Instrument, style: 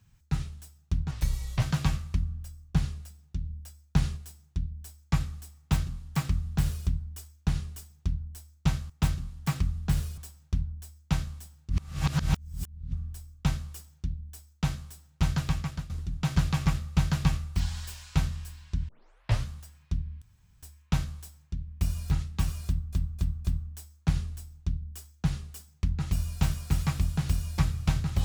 drum kit, rock